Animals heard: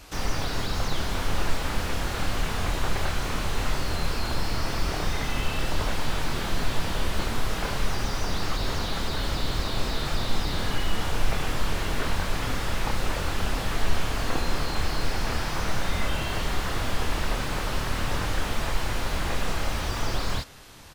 Black-throated Blue Warbler, Chestnut-sided Warbler, Ovenbird, Wood Thrush